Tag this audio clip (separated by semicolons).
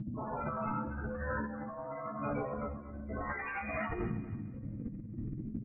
experimental; note; bowed; string; real